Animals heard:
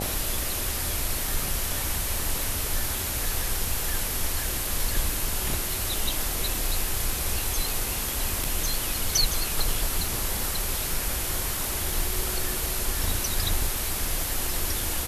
Japanese Bush Warbler, Warbling White-eye